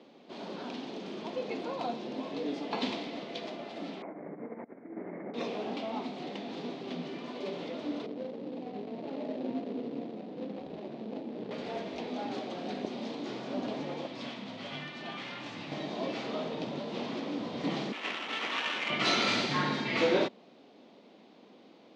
bike walking entering bar
Walking down a small street at night and entering a bar